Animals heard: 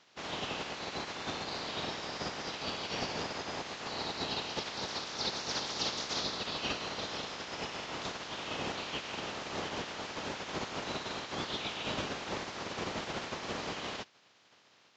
Eastern Wood pewee, Ovenbird, Red-eyed Vireo, Winter Wren